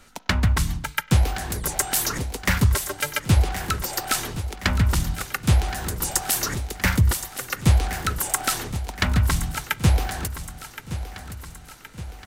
Break it Loop 110 bpm
Electro beat with robot voice sample. 8 Bars. Loop away!
Chill, Electro, Loop, Minimal, Sample, Techno, Trance